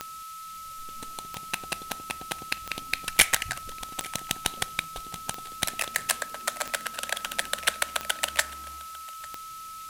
Sounds from objects and body sounds recorded at the 49th primary school of Athens. The source of the sounds has to be guessed.